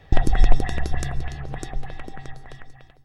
KILAVUZ Berivan 2014 2015 under water sound
This second sound is a recorded sound of a bike chain, I modified it using some effects :
1-Normalize
2-Wahwah effect with
-frequency = 3.3 Hz
-start phase = 0
-depth = 70%
-resonance = 2.5
-wah frequency shift = 30%
3-Melt closing
The final sound gives an impression of a sound under water.